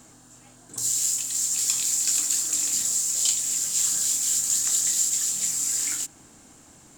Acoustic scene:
restroom